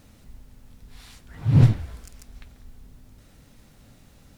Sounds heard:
whoosh and swoosh and swish